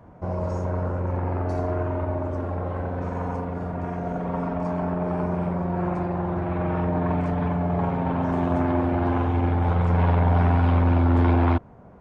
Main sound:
airplane